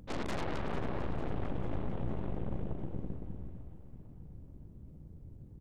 This is sound of Big Explosion.
It is created using "Draw Tool" and various effects in Audacity.
You can use this sound in any game where there is various explosive means. For example, mods for Doom.